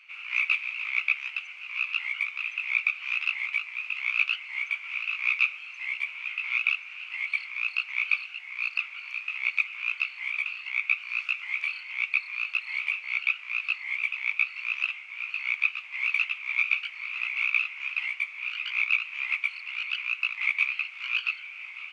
Aggressively (but effectively) EQ'd to remove a nearby gas generator. This is excerpt two of two.
crickets, frogs, night, stream, swamp